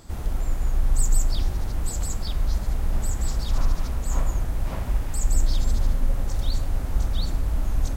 0071 Birds and truck
Birds, truck starting and traffic
20120116
birds, korea, seoul, truck